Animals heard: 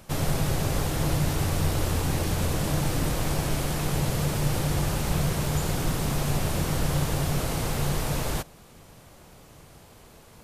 Cassin's Vireo